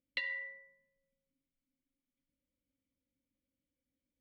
A skillet hit with a spoon